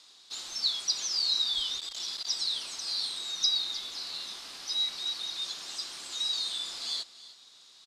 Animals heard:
Rufous-collared Sparrow